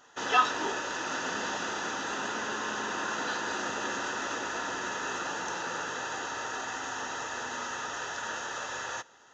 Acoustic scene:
bus